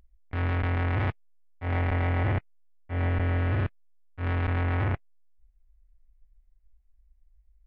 a lo fi alien beacon style drone / effect.